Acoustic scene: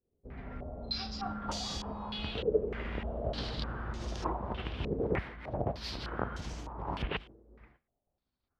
bus